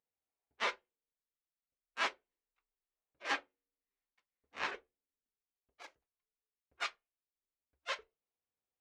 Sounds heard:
squeak